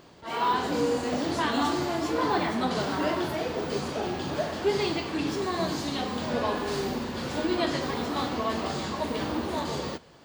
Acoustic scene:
cafe